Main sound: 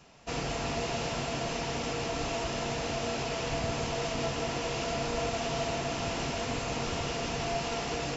fan